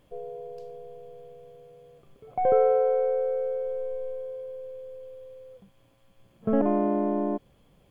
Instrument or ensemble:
electric guitar